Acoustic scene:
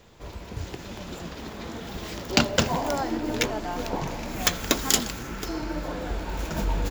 subway station